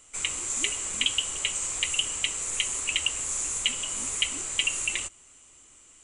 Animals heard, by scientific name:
Leptodactylus latrans, Sphaenorhynchus surdus